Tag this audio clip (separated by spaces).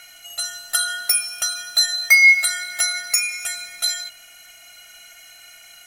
bell clarion loop ring telephone